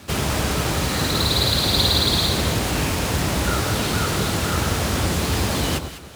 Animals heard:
American Crow, Pine Warbler, Scarlet Tanager